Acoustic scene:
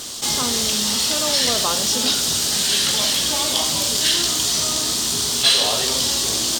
restaurant